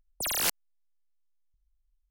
raygun very short